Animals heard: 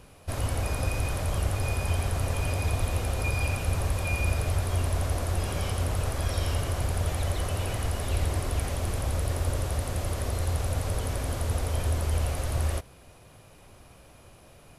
Blue Jay